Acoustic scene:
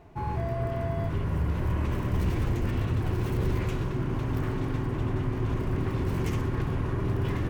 bus